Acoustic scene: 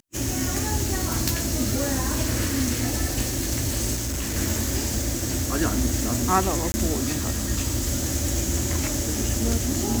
restaurant